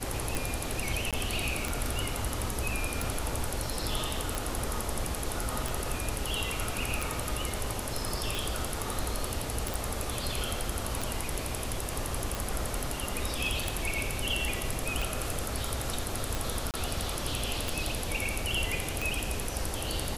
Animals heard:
American Robin, Canada Goose, Ovenbird, Red-eyed Vireo